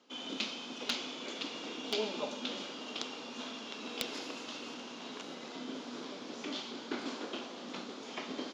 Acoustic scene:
subway station